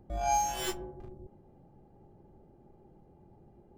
The sound of a Samurai narrowly missing your jugular vein with his katana in slow motion.
glitch, reaktor, idm, electronic, sweep